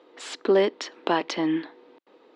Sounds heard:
female speech and woman speaking, speech, human voice